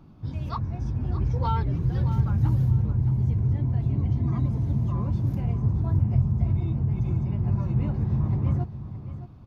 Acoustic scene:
car